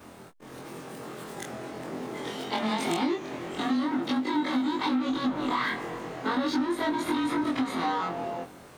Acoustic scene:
subway station